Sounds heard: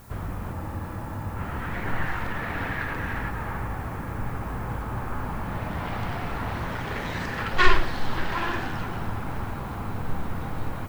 mechanisms, bicycle, vehicle